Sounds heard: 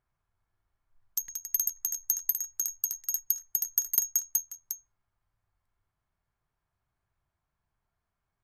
bell